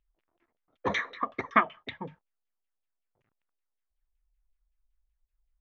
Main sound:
cough